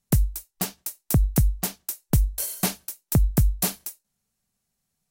Rock drum loop played on Yamaha electronic drums, edited in audacity